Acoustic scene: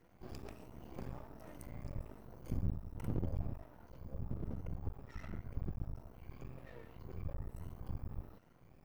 residential area